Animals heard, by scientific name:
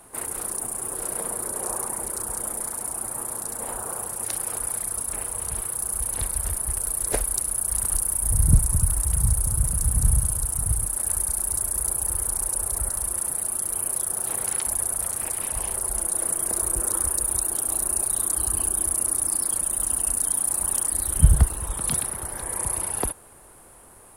Okanagana bella